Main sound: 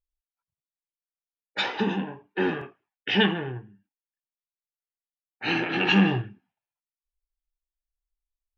throat clearing